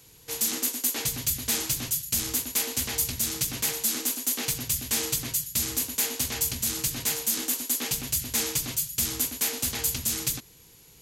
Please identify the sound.
Stereo DnB (1)
Made with Yamaha MOTIF classic, mixed with Waves Platinum in ACID Pro7.0.
140BPM msec conversion = 107.14,214.29,321.43,428.57,857.14,9.333,2.333,0.583